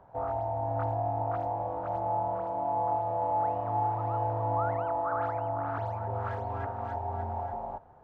Dronnie Darko
Different drones mix
Ambient, Drone